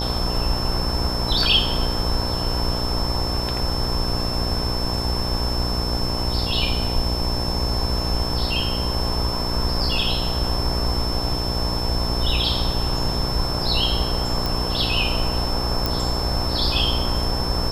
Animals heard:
Black-throated Green Warbler, Red-eyed Vireo